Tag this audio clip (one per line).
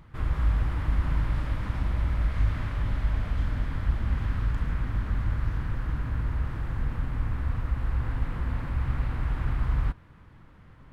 binaural
city
city-park
midnight
park
soundscape
traffic
turia-garden
urban